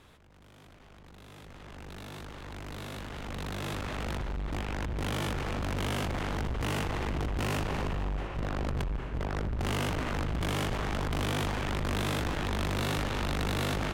Scifi Synth Drone 306f
From series of scifi effects and drones recorded live with Arturia Microbrute, Casio SK-1, Roland SP-404 and Boss SP-202. This set is inspired by my scifi story in progress, "The Movers"
arturia, dronesound, noise, microbrute, sp-404, drone, casio, roland, synthesizer, sk-1, sp-202